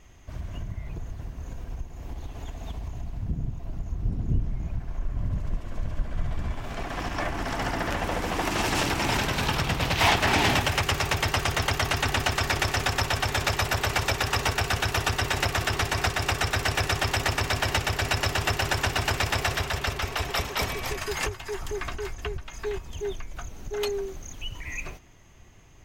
Indian Auto rickshaw, start leave and approach
sound, soundeffect, foley, Location, sfx